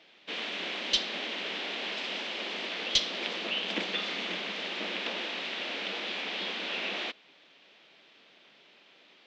AMB S Ext Flagpole Wind Birds
This is a nice recording of a flagpole in front of the country court house. Birds and wind, and the occasional clank of the rope on the pole.
Recorded with: Fostex FR2Le, AT BP 4025 stereo mic
clank, cloth, flag, flagpole, rope